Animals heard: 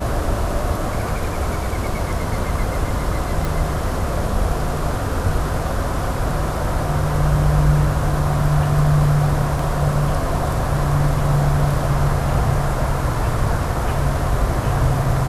Mourning Dove